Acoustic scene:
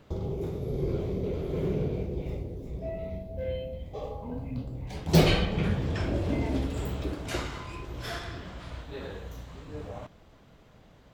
elevator